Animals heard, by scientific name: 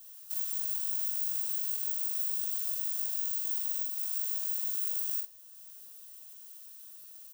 Poecilimon zwicki